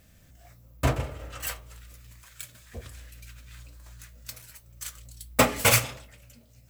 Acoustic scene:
kitchen